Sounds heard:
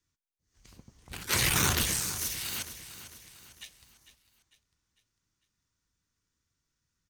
tearing